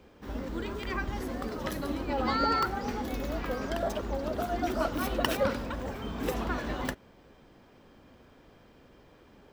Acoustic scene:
park